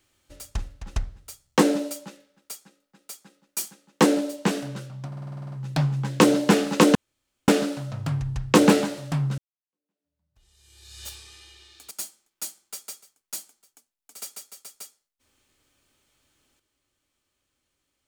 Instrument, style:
drum kit, hiphop